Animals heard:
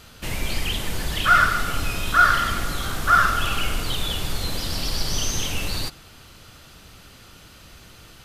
American Crow, Black-throated Blue Warbler, Eastern Wood pewee, Red-eyed Vireo, Rose-breasted Grosbeak